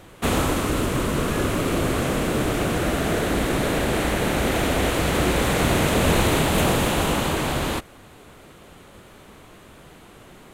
At the Beach of Ubatuba in Brasil.
shore, wave, seaside, ocean, binaural, field-recording, coast, coastline, beach, waves, water, sea